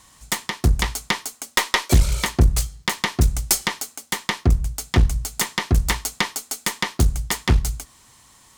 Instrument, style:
drum kit, afrobeat